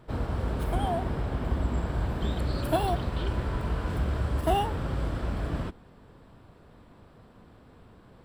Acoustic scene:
park